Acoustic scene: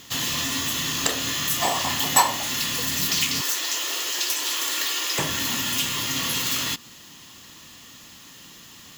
restroom